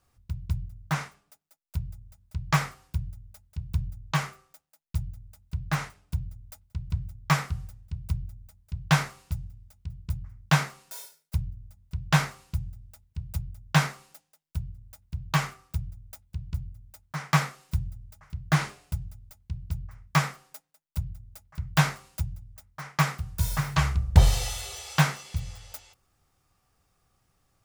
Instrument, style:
drum kit, hiphop